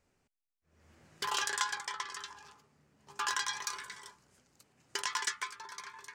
Sound of a kicked can
A can is kicked by legs in the street.